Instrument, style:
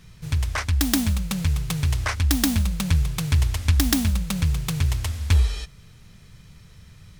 drum kit, rock